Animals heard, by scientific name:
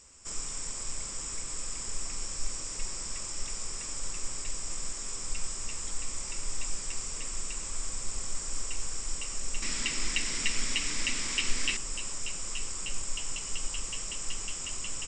Sphaenorhynchus surdus